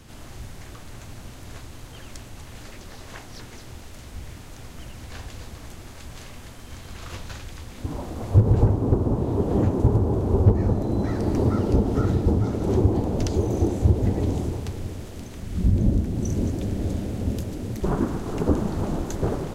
br Woodsy Ambiance3
Colorado Mountains at 10,000 ft: Crows, Hummingbirds, thunder, storms. MORE THUNDER.
thunder, hummingbirds